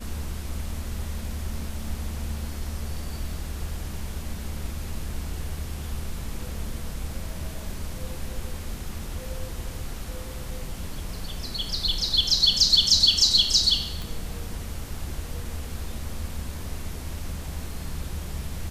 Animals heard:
Black-throated Green Warbler, Mourning Dove, Ovenbird